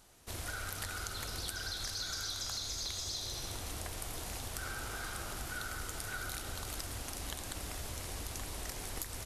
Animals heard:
American Crow, Ovenbird